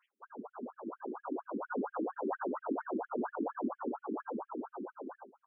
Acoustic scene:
park